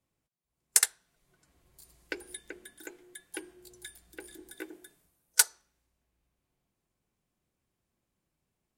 Light switch fluorescent flickering electric bulb BANFF 190107
Fluorescent light fixture flickering on and off.
flicker, fluorescent, light, switch